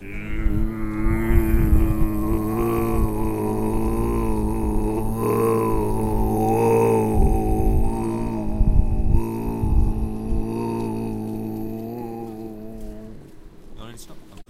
LEE RdR CT TI01 rrgrgrgrrrrrgrr
Sound collected in Leeuwarden as part of the Genetic Choir's Loop-Copy-Mutate project.